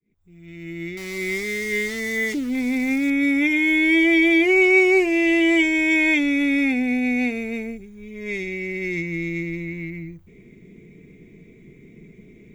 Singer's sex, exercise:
male, scales